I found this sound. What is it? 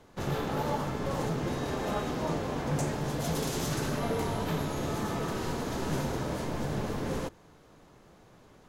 Casino ambiance, Dieppe, France, some discernible english and french 01
Casino ambience, Dieppe, France, some discernible English and French.